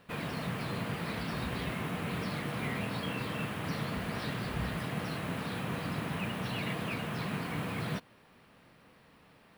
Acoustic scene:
park